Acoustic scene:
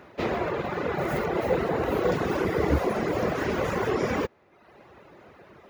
crowded indoor